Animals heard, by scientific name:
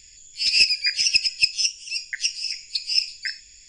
Dendropsophus minutus, Dendropsophus nanus, Physalaemus albonotatus, Pithecopus azureus